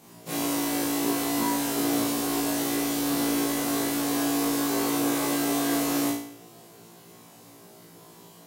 Fireworks recorded with laptop and USB microphone as an airplane flys over. Lots of people take their planes up to watch the fireworks.